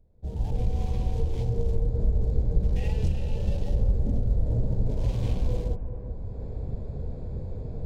skyline rooftop with traffic, sheep bahhing, distant prayer from mosque +men voices int enter room and talk behind mic Dakar, Senegal, Africa
distant, traffic